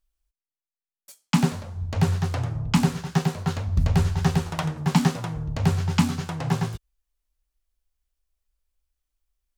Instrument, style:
drum kit, rock